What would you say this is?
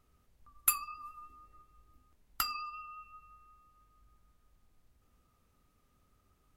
Sound of flicking a half filled glas of wine